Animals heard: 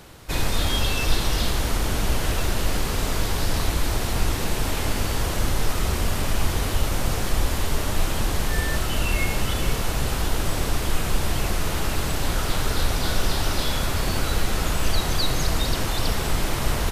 American Crow, Hermit Thrush, Indigo Bunting, Ovenbird, Red-eyed Vireo